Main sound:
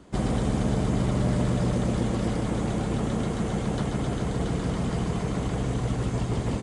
washing machine